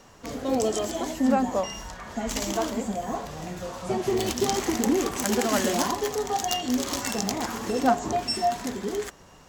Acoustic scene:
crowded indoor